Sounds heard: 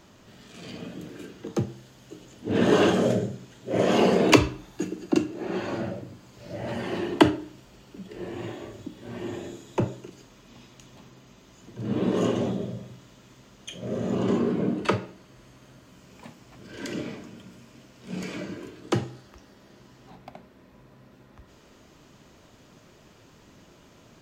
wardrobe drawer open close